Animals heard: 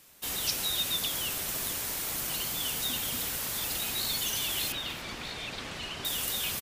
Green-winged Pytilia, Red-backed Scrub-Robin